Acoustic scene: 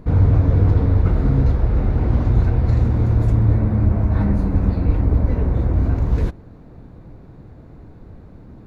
bus